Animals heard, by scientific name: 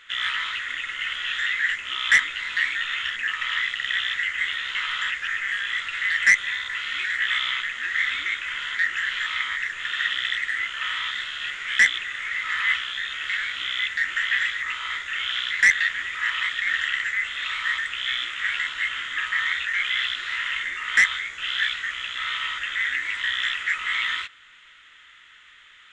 Boana bischoffi, Leptodactylus latrans, Scinax perereca, Sphaenorhynchus surdus